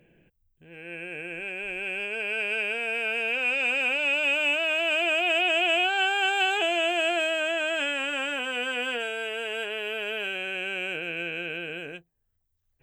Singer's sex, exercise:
male, scales